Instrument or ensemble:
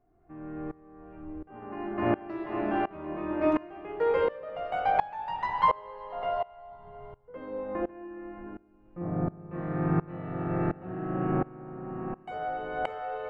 solo piano